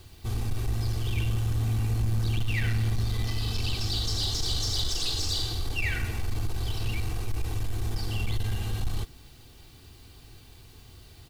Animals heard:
Ovenbird, Red-eyed Vireo, Veery, Wood Thrush